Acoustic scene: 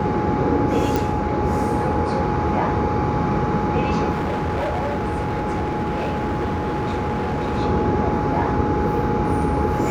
subway